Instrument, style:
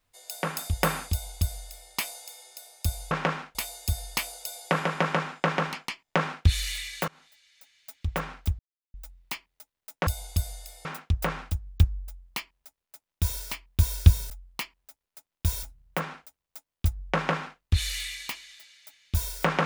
drum kit, rock